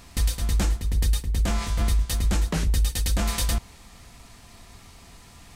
Thank you, enjoy
beats, drum-loop, drums